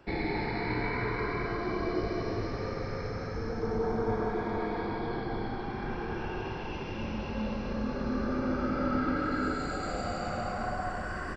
Wicked Stereo Stretch
Alien, Ambient, Audio, Background, cinematic, click, Dub, Dubstep, Effect, Electronic, Funny, game, Machine, movie, Noise, pop, project, Sci-Fi, Sound, Spooky, Strange, stretch, Synth, track, video, Weird, Whirl, whoosh